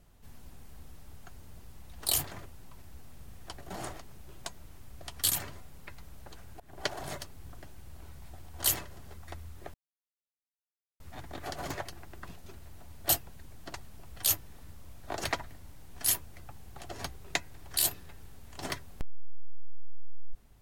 The small dial to adjust gauge backlight brightness on a Mercedes-Benz 190E, shot from the passenger seat with a Rode NT1a. This dial uses a spring-resistor, so what you hear is a needle sliding against an internal spring.
mercedes, rode, field-recording, car, interior, tta, benz, zoom, switch